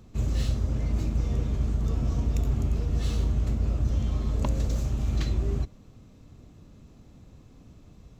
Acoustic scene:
bus